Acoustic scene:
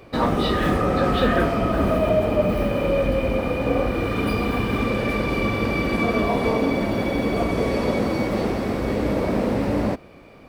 subway